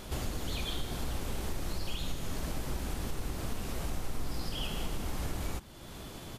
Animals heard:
Red-eyed Vireo